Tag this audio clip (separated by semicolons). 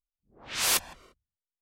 click; game; swish; user-interface; videogam; woosh